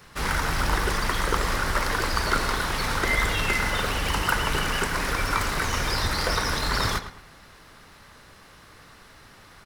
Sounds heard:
rain, water